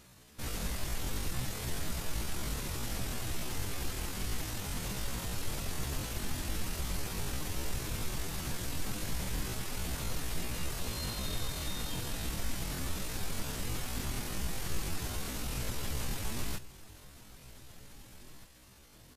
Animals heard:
Hermit Thrush